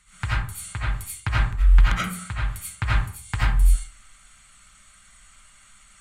house beat 116bpm with
reverb short house beat 116bpm
beat, dance, electro, electronic, house, loop, rave, techno, trance